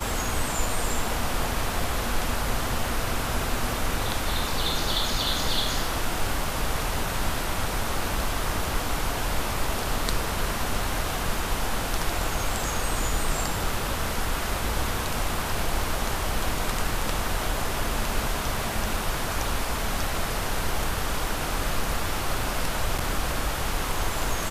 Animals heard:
Blackburnian Warbler, Ovenbird